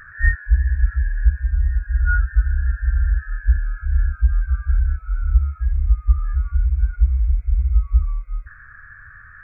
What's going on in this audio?
Bitmaps & wavs Experiment
An experiment I had using a picture of my uncle using a program (in the name) that converts bitmaps into wavs and visa versa.
weird, electric